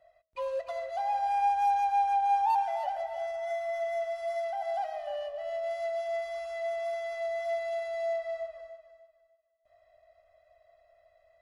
Native American Style flute in A
It has been a while sense I've posted anything so I thought I would share A Bit of A. This is a Native American Style cedar flute in the key of A. It will loop pretty good. Hope you like it, Ed
Acoustic, ethnic, instrument, native, Native-American-flute, solo, wind, wood, wood-wind